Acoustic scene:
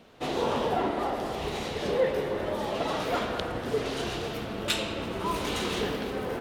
crowded indoor